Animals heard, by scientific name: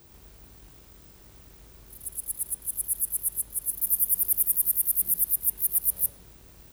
Pholidoptera frivaldszkyi